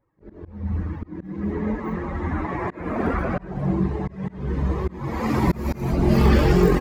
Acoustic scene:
street